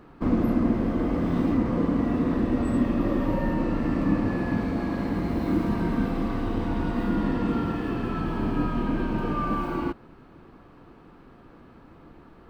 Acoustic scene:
subway